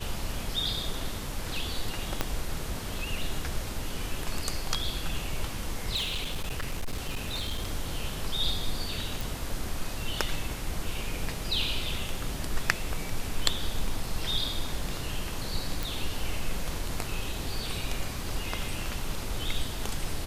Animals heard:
American Robin, Blue-headed Vireo